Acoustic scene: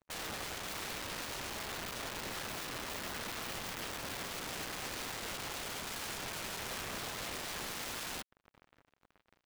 residential area